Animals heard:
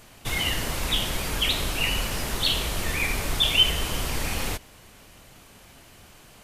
American Robin